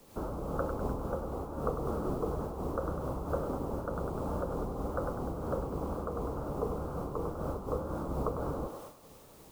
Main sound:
valve